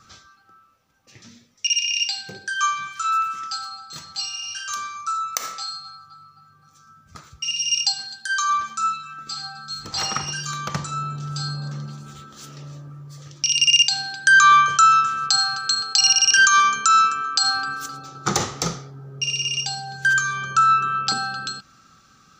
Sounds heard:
door open close, light switch, phone ringing, window open close